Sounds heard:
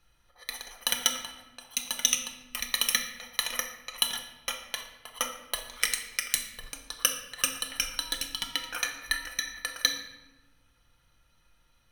chink and clink, glass